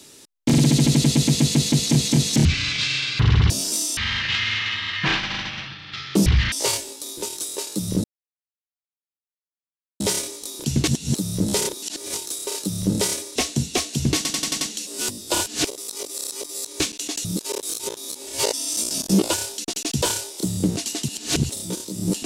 abstract mashed jungle-hop.R
a jungle mash, starts with a bunch of kicks/ crashes.....runs into a timestretched hip hop beat, interrupted by jungle flares (forward and backward).....reminds me of "knobbing"through an old am/fm tuner........
it was created in pro tools by putting the 2 beats side by side and sectioning them into one beat.
amen, bass, beat, brother, chopped, cut, drum, drums, jungle, mash, winstons